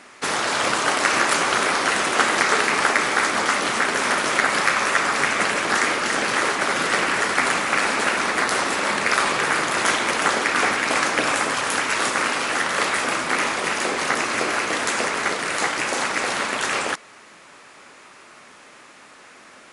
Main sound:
clapping